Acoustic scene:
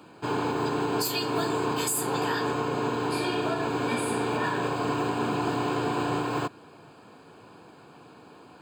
subway